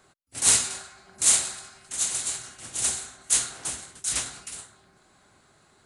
I did this by rattling a pet pen - one of those fold-out railing things you use to keep pets such as rabbits enclosed. I was doing it for a video of some rioters shaking and pushing over some hoarding on riot police. The final sound is louder. I did this by throwing the railings onto a pile of newspapers. recorded on my ipod touch using a blue mikey microphone. I took the recording down an octave on cubase to make it sound bigger.